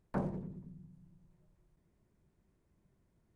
Plasticwaterjug BigBelly
Plastic water jug big hit (natural reverb), recording live sample with finger strike
hit percussion drum echo live-sample rhythm percussive percs drum water-drum wood big-hit plastic reverb
drum, echo, live-sample, percussion, plastic, rhythm, wood